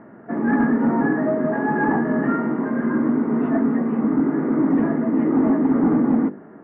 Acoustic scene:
subway